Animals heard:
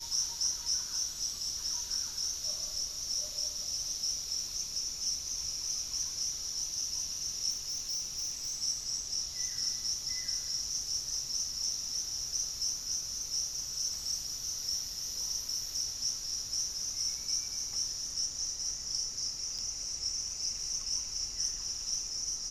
Buff-throated Woodcreeper, Dusky-capped Flycatcher, Fasciated Antshrike, Pygmy Antwren, Thrush-like Wren, unidentified bird